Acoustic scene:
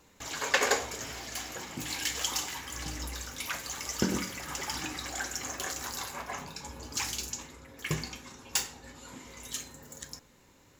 restroom